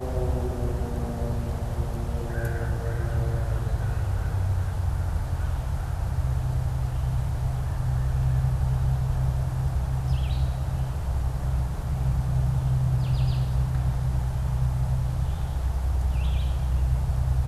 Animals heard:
American Crow, Red-eyed Vireo